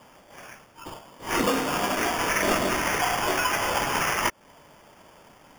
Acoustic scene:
restroom